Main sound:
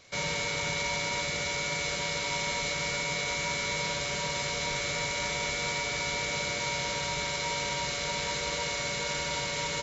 pump